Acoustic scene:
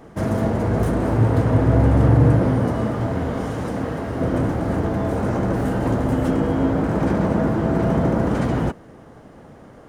bus